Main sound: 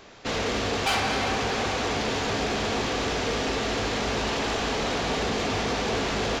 fan